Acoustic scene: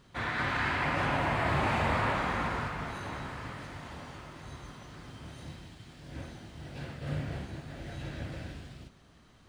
street